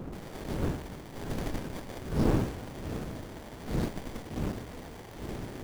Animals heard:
Rattling Cisticola